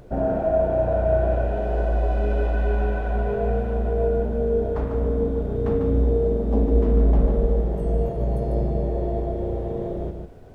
Dark Ambient Music
Post apocalyptic sound background ambiance music.
airy, ambiance, apocalyptic, background, dark, eerie, game, horror, post, synth